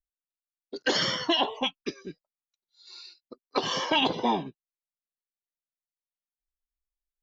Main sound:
cough